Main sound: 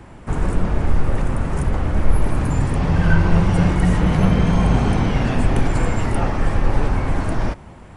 car